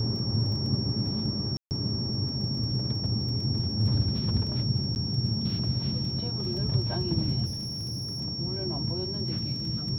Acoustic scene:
car